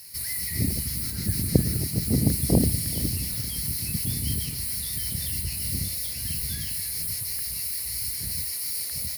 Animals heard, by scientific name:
Cicadatra atra